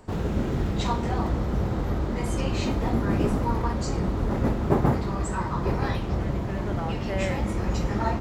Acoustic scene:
subway